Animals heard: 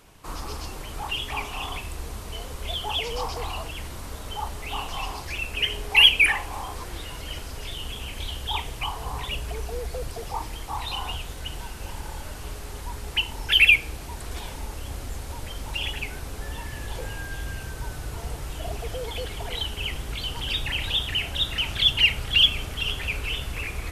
Common Bulbul, Laughing Dove